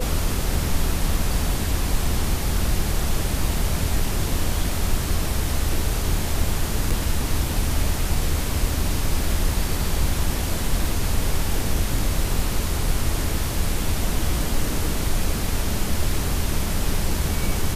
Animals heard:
Hermit Thrush